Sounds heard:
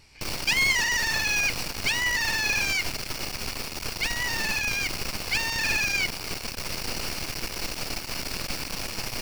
bird, wild animals, animal